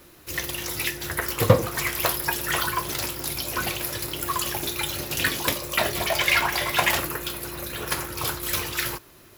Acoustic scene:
kitchen